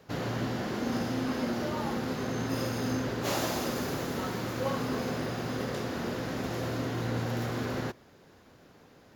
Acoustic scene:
subway station